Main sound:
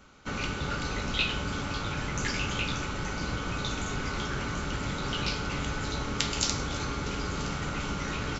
pump